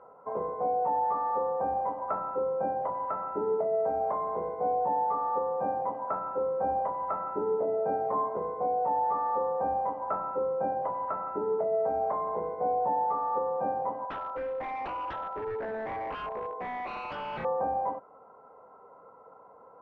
Piano loops 081 octave up long loop 120 bpm
simple, free, samples, bpm, 120bpm, music, Piano, loop, reverb, simplesamples, 120